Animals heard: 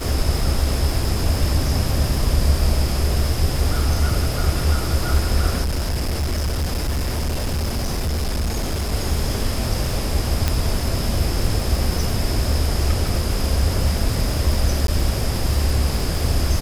American Crow